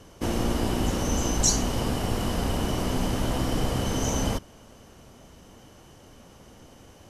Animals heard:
Rufous-capped Warbler